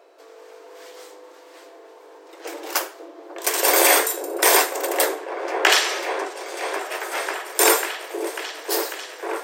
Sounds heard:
cutlery dishes, footsteps, microwave